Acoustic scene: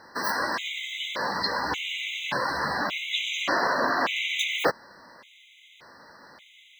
residential area